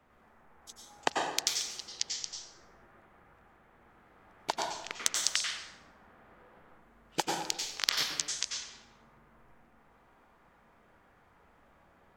kicking a stone away with a shoe towards the microphone. stereo recording on a street surface
kick, shoe, street